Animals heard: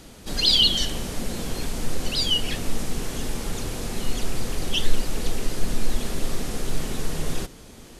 Hawaii Amakihi